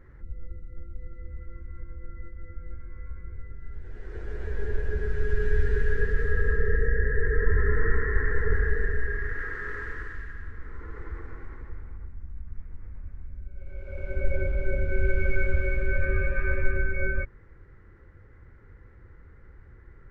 spooky 56k modem aohell
56k modem with various effects... stretched and quad etc..